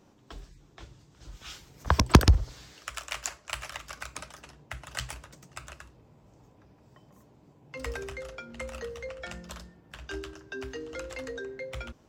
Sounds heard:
footsteps, keyboard typing, phone ringing